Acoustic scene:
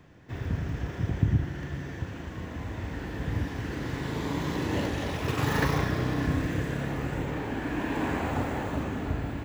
residential area